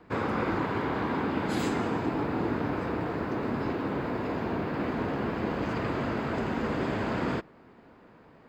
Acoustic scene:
street